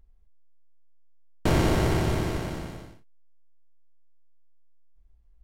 I Couldn't Find A Sound That Sounded Like A Camera Glitch In A Fnaf Game, So I Decided To Make One Myself